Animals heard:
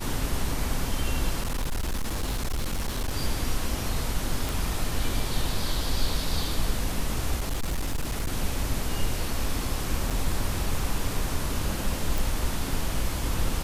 Hermit Thrush, Ovenbird